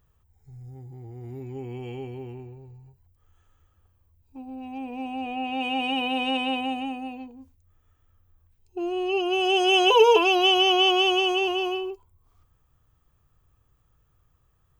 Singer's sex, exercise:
male, long tones